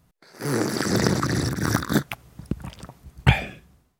Drinking a glass of water. Cleaned with floorfish.